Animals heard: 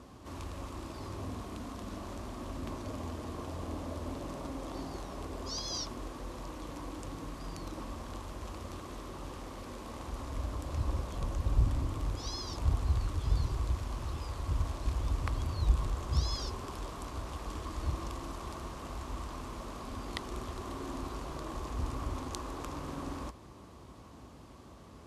Hawaii Amakihi